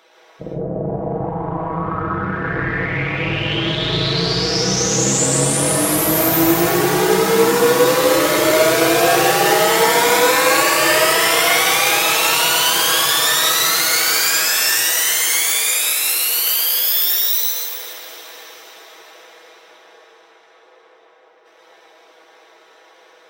Riser Pitched 05b
Riser made with Massive in Reaper. Eight bars long.
dance, edm, percussion, synth, techno, trance